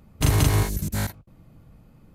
robotic transform 4
Robotic transforming sfx for motion, tranformation scenes in your logo video or movie.
sound, motion, sci-fi, glitch, space, abstract, transformer, droid, trailer, spaceship, futuristic, mechanical, construct, transformation, machine, robotic, android, sfx, cyber, wobble, grain, robot, granular